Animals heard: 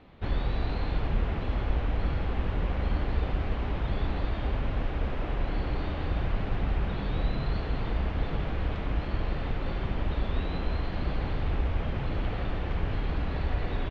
American Goldfinch, Eastern Wood-Pewee